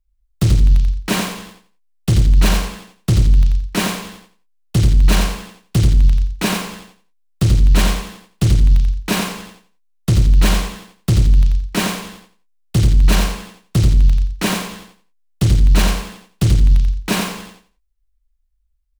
Fat Drum beat
drum, hip, big, Drumloop, beat, hop